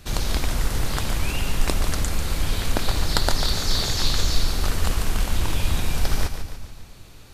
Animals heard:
Black-throated Blue Warbler, Great Crested Flycatcher, Ovenbird, Red-eyed Vireo, Tufted Titmouse